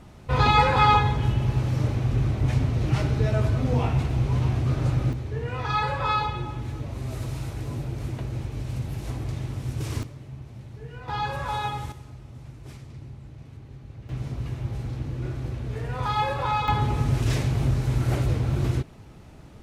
Man shouting in Giza, Egypt
A few minutes of a man shouting in Dokki, Egypt.
giza, cairo, spaces, egypt, public